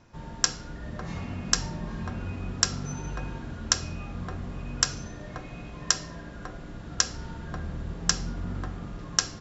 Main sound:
valve